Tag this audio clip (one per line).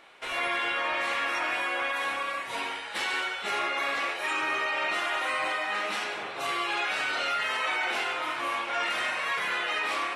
poznan
pasazkultury
opening
orchestra
oldmarket
ceremony
maciejkurak
brassband
ramaja
wrzesnia
art